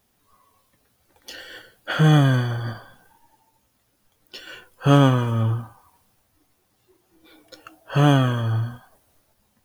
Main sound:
sigh